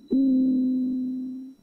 Old Sci-Fi Alert
Old sci-fi sounding alert sound. Quality could be better. (old-analog gear!)
bend, bending, bent, circuit, circuitry, glitch, idm, noise, sleep-drone, squeaky, strange, tweak